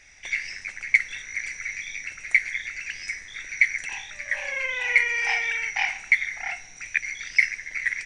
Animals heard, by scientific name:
Boana raniceps, Dendropsophus minutus, Leptodactylus podicipinus, Physalaemus albonotatus, Pithecopus azureus